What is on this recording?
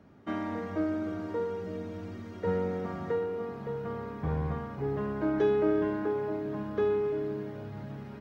Rainy Day me.
Piano repeating motif over organ chorus through Audacity
Romantic, trailer, Wistful, interlude, movie, Romance, film, Cinema